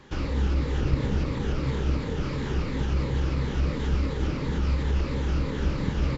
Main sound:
fan